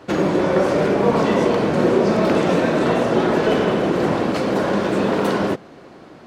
Walla university
Lomonosov Moscow State University